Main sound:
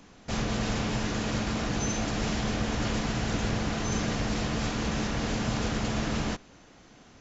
fan